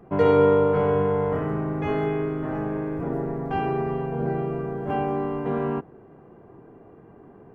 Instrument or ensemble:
solo piano